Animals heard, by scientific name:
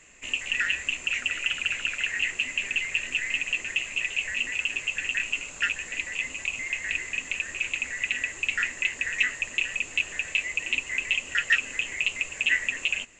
Boana bischoffi, Leptodactylus latrans, Sphaenorhynchus surdus